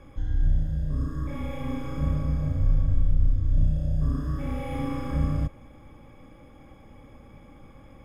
HV-HighVoltage
Inside a huge power station.
Made with Nlog PolySynth and B-step sequencer, recorded with Audio HiJack, edited with WavePad, all on a Mac Pro.